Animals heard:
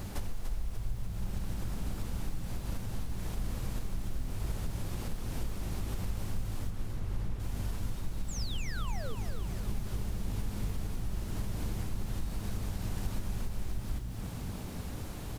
Hermit Thrush